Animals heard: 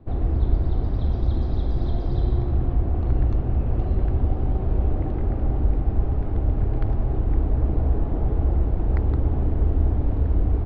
Ovenbird